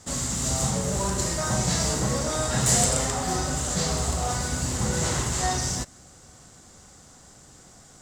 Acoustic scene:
restaurant